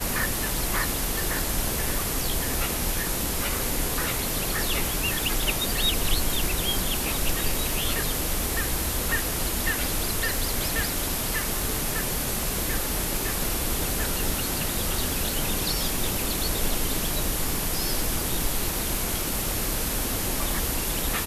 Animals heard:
Erckel's Francolin, Hawaii Amakihi, House Finch